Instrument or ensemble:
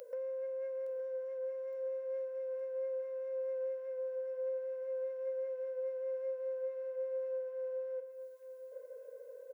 ocarina